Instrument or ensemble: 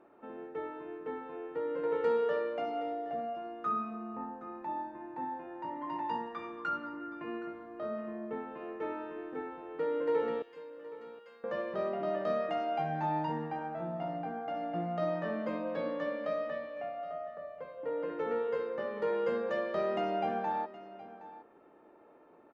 solo piano